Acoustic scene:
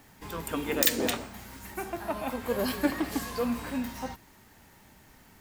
restaurant